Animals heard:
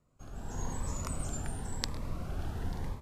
Blackburnian Warbler